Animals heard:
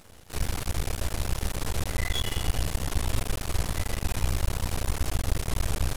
Wood Thrush